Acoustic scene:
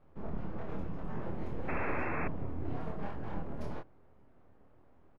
restaurant